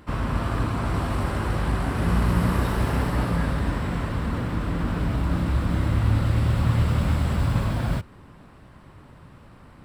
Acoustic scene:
residential area